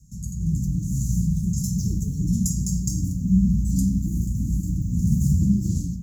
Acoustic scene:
restaurant